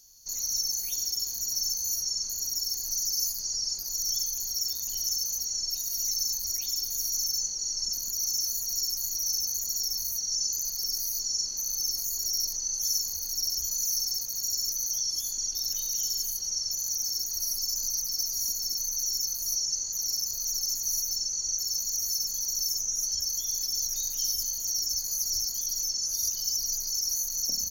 Desert Night Air With Bird Call
I recorded this on a road side one night just south of Lajamanu in northern Tanami Desert in Australia. I was hoping to get the sound of the night air with crickets chirping etc. But a strange thing happened, there was a bird awake, chirping late into the night. I kind of liked it.
atmos, atmosphere, australia, birds, crickets, Desert, evening, feild-recording, insects, night